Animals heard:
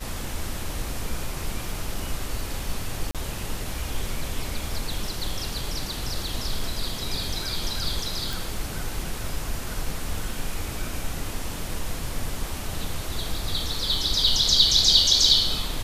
American Crow, Ovenbird